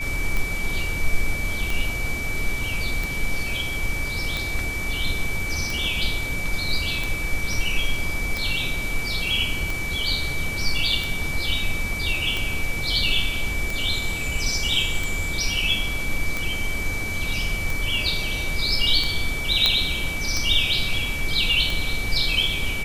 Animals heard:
Black-and-white Warbler, Red-eyed Vireo